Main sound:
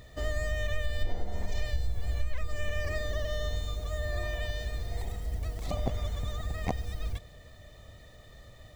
mosquito